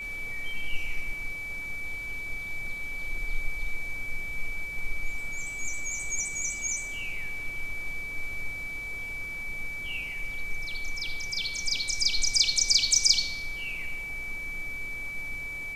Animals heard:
Black-and-white Warbler, Ovenbird, Veery, Wood Thrush